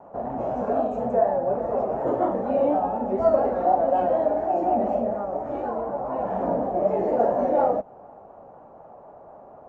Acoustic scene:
crowded indoor